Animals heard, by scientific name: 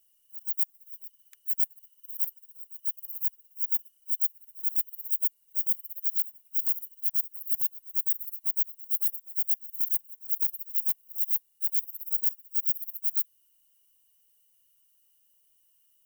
Platycleis intermedia